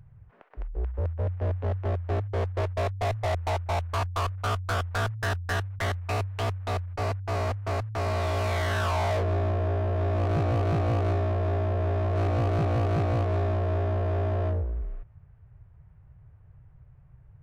Some more Monotron-Duo sounds.
Still using the same settings as on the previous sound. Just playing with the filter on the monotron.